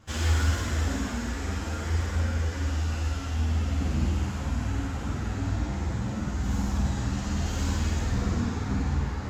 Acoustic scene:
street